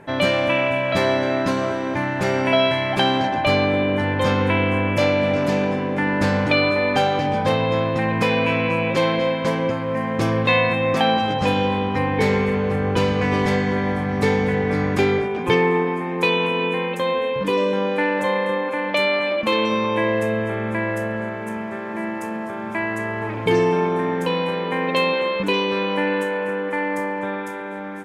Inspiration Pop music
This is gentle, happy song. The instrument includes acoustic guitar, piano, bass, drum, string.
I created this music by Logic Pro X software.
acoustic, cinematic, happy, piano, pop, soundtrack